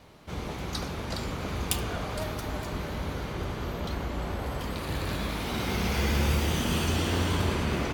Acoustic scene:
residential area